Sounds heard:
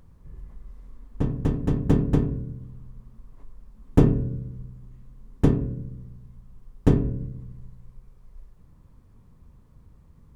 tap